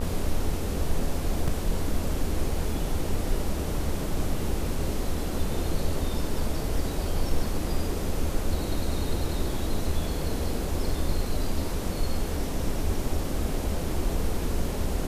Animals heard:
Winter Wren